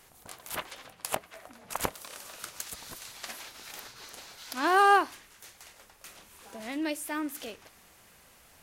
sonicsnaps GemsEtoy eloisebook
Etoy, sonicsnaps, TCR